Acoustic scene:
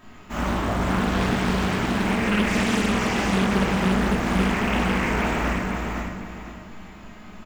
subway station